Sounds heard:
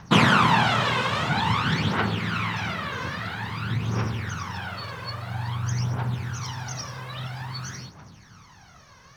car passing by, traffic noise and roadway noise, car, motor vehicle (road), vehicle